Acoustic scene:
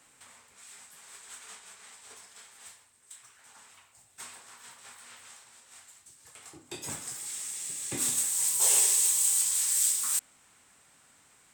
restroom